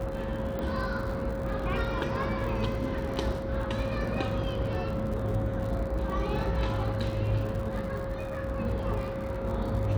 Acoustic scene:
residential area